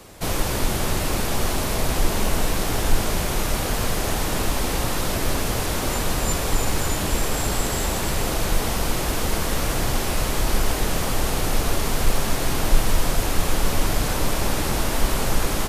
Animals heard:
Golden-crowned Kinglet